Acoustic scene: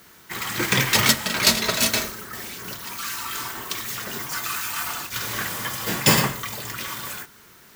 kitchen